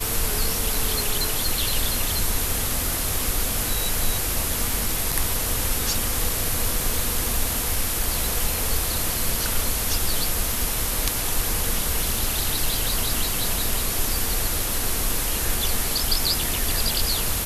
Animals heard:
Eurasian Skylark, Hawaii Amakihi, House Finch, Warbling White-eye